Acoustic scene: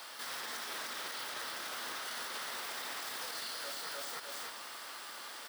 residential area